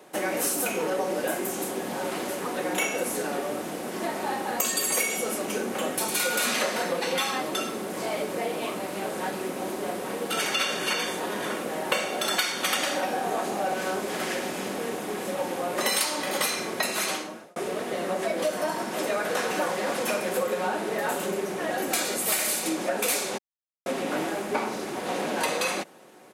Int coffee bar 2
Stereo recording, Int coffee bar, people talking, staff working. Entrance door open, sound from traffic on wet road from outside.Location: Evita coffee bar, Grønland, Oslo, NorwayEquipment: Olympus LS-10 digital recorder, integrated microphone
bar, coffee, field, int, recording